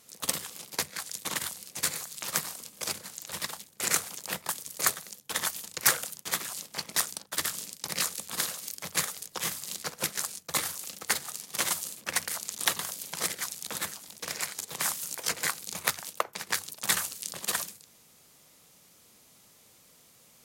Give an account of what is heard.
Footsteps Walking On Gravel Stones Fast Pace
Asphalt, Beach, Boots, Clothing, Concrete, Fabric, Fast, Fast-Pace, Fast-Speed, Footsteps, Gravel, Loose, Man, Outdoors, Path, Pavement, Road, Rock, Running, Sand, Shoes, Sneakers, Snow, Staggering, Stone, Stones, Trainers, Trousers, Walking, Woman